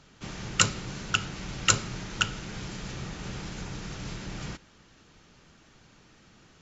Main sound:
valve